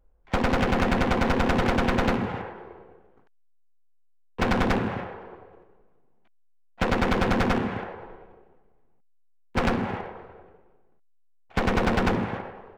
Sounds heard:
gunshot and gunfire, explosion